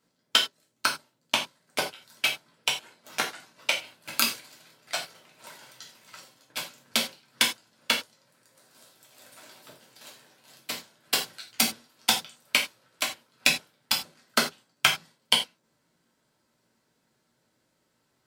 forest stick sticks wood hit carpenter woodcutter axe handmade manual work craft crafting handcraft handcrafting
hit, forest, craft, woodcutter, handcrafting, work, stick, axe, handmade, handcraft, wood, carpenter, manual, sticks, crafting